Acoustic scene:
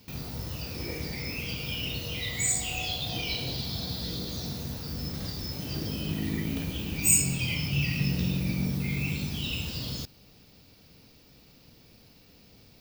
park